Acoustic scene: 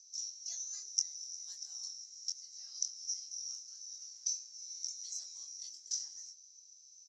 restaurant